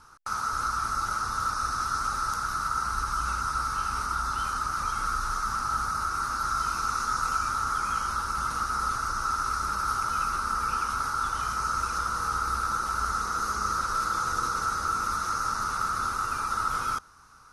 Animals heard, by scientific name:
Magicicada septendecim